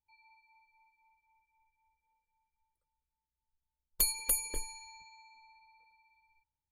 Service Bell ringing (Angry)
Forceful/angry attack banging on a standard desk/hotel service bell.
Recorded on Zoom H4.
angry, bell, chime, customer, ding, force, hotel, ring, serve